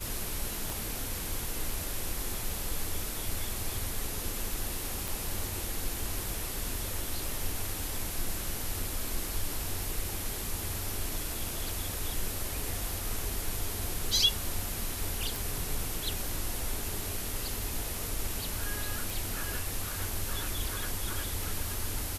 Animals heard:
Chinese Hwamei, Erckel's Francolin, Hawaii Amakihi, House Finch